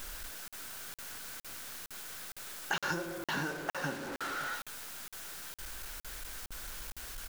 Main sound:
cough